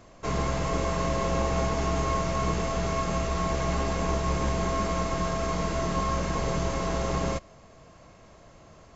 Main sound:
fan